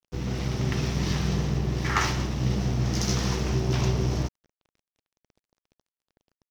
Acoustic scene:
elevator